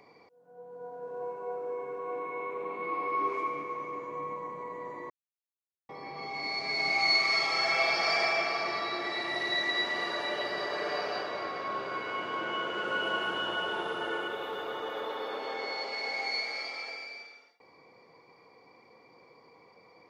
Atmospheric Seq 1
A mysterious sequence good for Sci-Fi movies. Sample generated via computer synthesis.